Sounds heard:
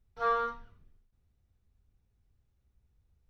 wind instrument and woodwind instrument, musical instrument, music